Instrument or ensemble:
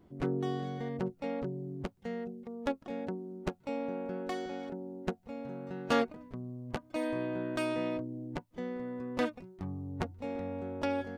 acoustic guitar